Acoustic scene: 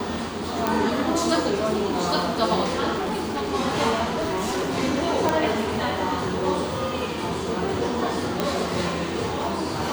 cafe